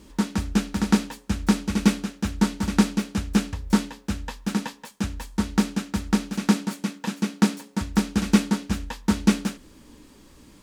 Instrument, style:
drum kit, latin